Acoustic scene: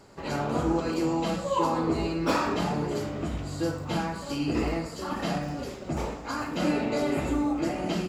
crowded indoor